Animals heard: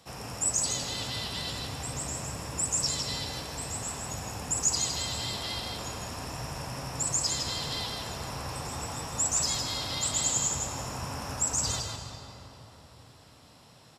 Black-capped Chickadee